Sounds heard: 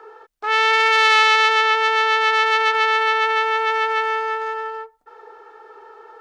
trumpet, brass instrument, musical instrument, music